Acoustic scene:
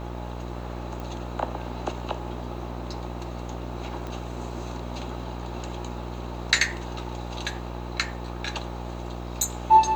elevator